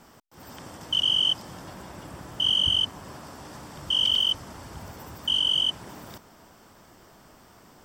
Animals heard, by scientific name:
Oecanthus pellucens